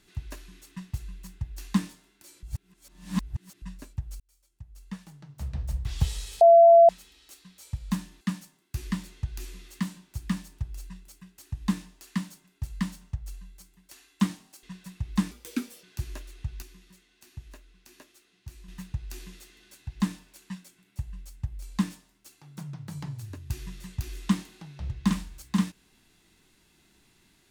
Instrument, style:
drum kit, funk